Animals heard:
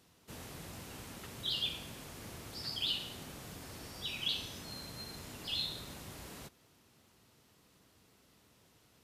Black-throated Green Warbler, Red-eyed Vireo